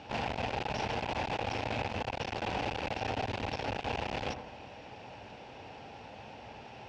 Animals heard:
Red Squirrel